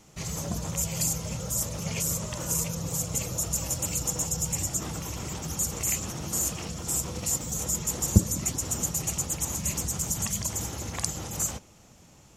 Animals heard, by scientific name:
Tettigettalna mariae